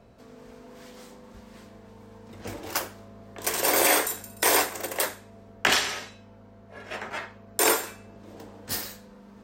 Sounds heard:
cutlery dishes, footsteps, microwave